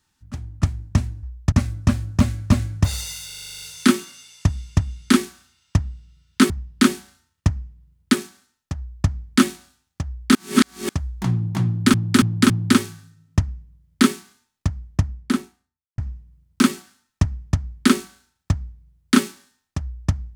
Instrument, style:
drum kit, rock